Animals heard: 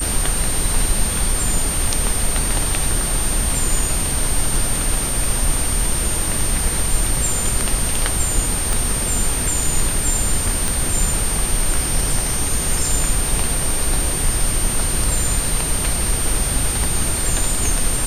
Black-and-white Warbler, Brown Creeper, Northern Parula